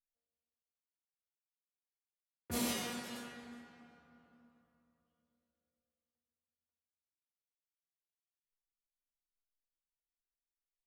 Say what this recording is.
Metal Splash Impact
A couple of metal impacts with a wine container lid. Recorded in a wine cellar with a Sony PCM D100. Enjoy!